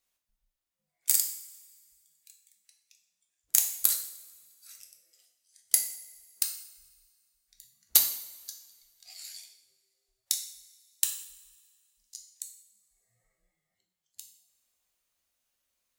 Pair of handcuffs being open, closed, and fiddled with.
handcuffing, cuffs